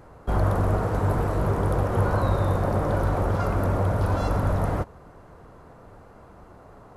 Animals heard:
Canada Goose, Red-winged Blackbird, Song Sparrow